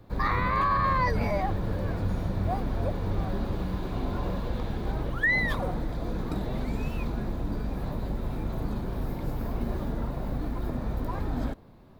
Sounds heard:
chatter, human group actions